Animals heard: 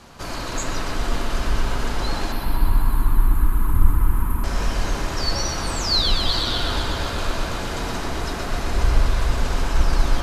Rufous-collared Sparrow